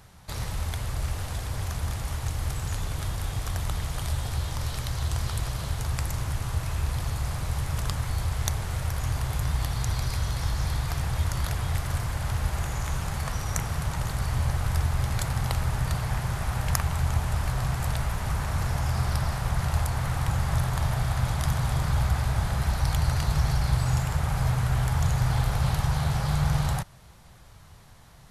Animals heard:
Chestnut-sided Warbler, Ovenbird